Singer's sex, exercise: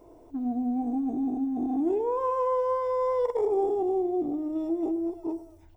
male, long tones